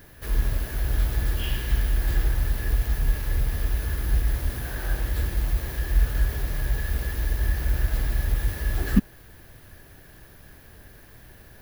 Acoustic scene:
elevator